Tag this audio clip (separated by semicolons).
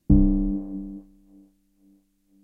multisample; bell; reaktor